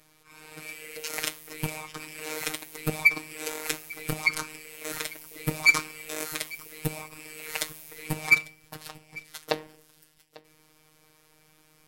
inflating-tires
On the recording you will hear small tire inflated by the pump.